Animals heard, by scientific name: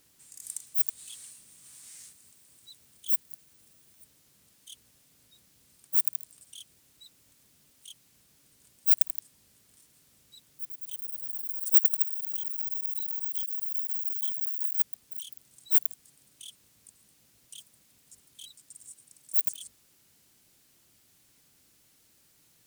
Odontura maroccana